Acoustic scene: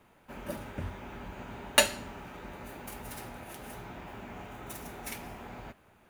kitchen